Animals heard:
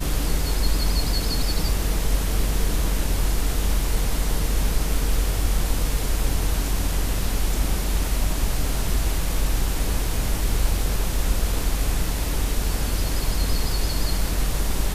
Yellow-rumped Warbler